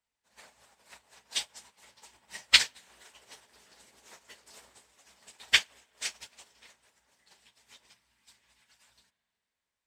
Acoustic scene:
restroom